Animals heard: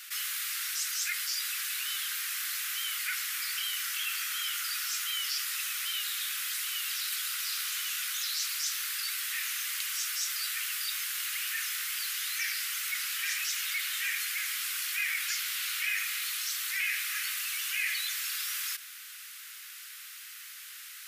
Red-fronted Barbet, Tawny-flanked Prinia, White-bellied Go-away-bird